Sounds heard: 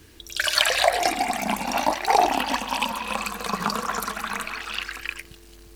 fill (with liquid), liquid